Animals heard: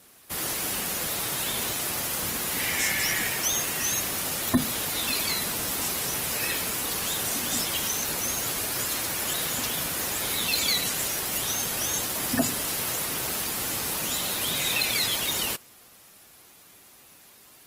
African Gray Flycatcher, White-headed Buffalo-Weaver